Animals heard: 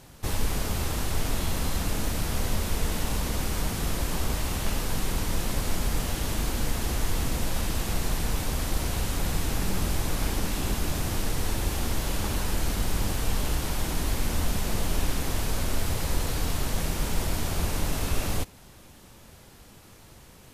Red-breasted Nuthatch